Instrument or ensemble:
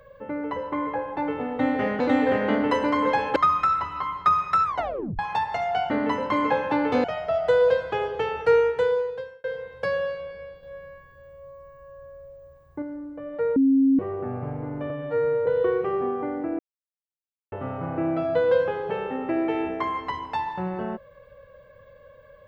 solo piano